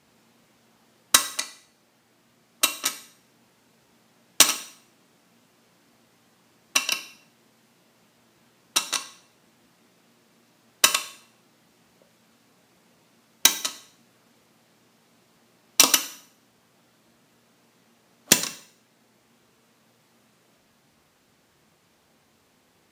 Sound of metal drawer handle being jostled, recorded with internal mic of iPhone 4S (sorry to all audio pros 😢). Poor man's imitation of unknown mechanical sound inside grandfather clock.